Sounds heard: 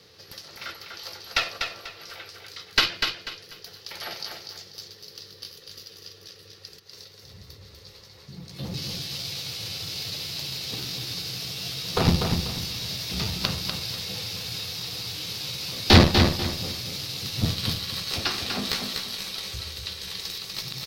door open close, keychain, running water